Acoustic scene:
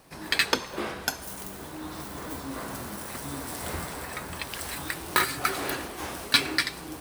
restaurant